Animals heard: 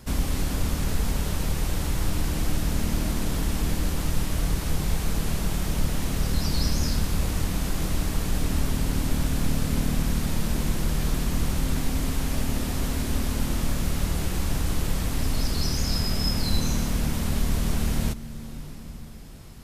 Black-throated Green Warbler, Magnolia Warbler